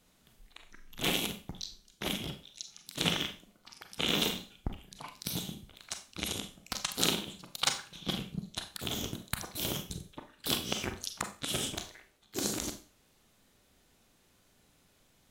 Creature Eat etc.(02) 6/14
Eat, Creature, Growl, Fantasy